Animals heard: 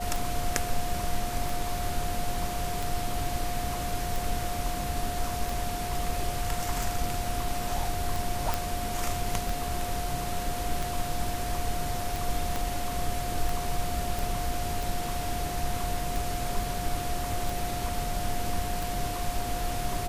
Eastern Chipmunk